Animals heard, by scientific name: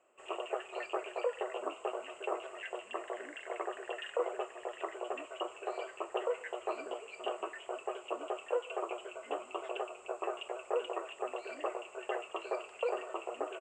Boana bischoffi, Boana faber, Dendropsophus minutus, Leptodactylus latrans, Sphaenorhynchus surdus